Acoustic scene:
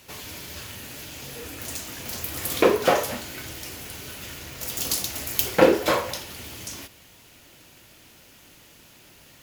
restroom